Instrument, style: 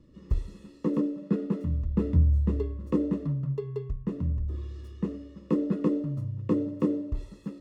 drum kit, neworleans